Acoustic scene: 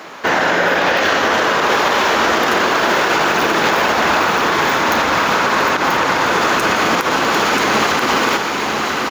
residential area